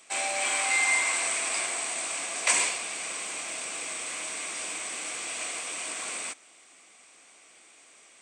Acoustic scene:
subway station